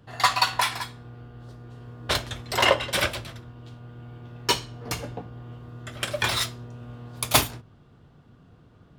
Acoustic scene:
kitchen